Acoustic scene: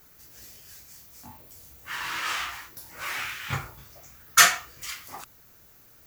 restroom